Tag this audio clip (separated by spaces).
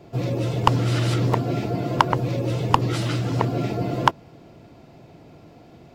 field-recording grocery-store processed